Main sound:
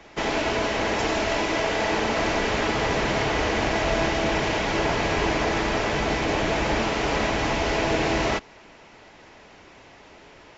fan